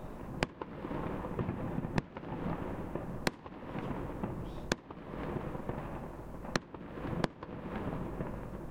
New year fireworks
background, year